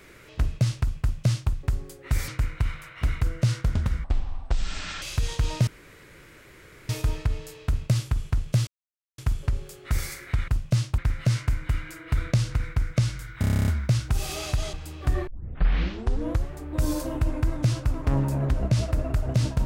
Music for dark moments
Music I made in GarageBand for a thing called Victors Crypt!
This piece of music can be used as an intro, outro or whenever you wanna enhance something dark and eerie.
I believe it would fit anything creepy, scary, haunted. fantasy, horror, terrifying, dystopia or whatever comes to mind.
Cinematic, Eerie, Fantasy, Frightening, Ghost, Haunted, Scared, Scary, Sci-Fi, Sinister, Spooky, Zombie